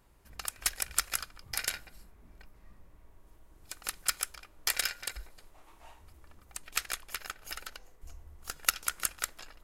mySound Sint-Laurens Belgium Wieltjes
Sounds from objects that are beloved to the participant pupils at the Sint-Laurens school, Sint-Kruis-Winkel, Belgium. The source of the sounds has to be guessed.
Wieltjes, Sint-Kruis-Winkel, mySound, Belgium